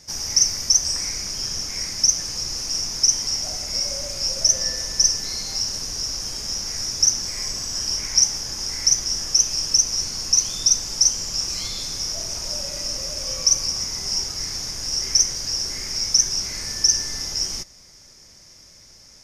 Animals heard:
Amazonian Motmot, Black-capped Becard, Gray Antbird, Hauxwell's Thrush, Plumbeous Pigeon, Purple-throated Fruitcrow, Screaming Piha, Yellow-margined Flycatcher, unidentified bird